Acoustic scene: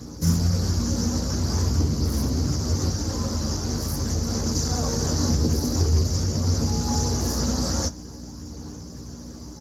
bus